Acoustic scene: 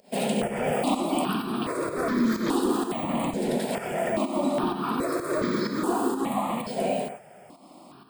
bus